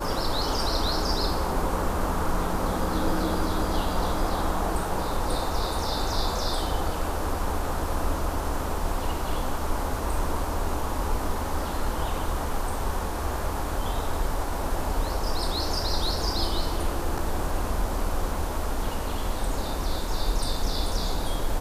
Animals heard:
Common Yellowthroat, Ovenbird, Red-eyed Vireo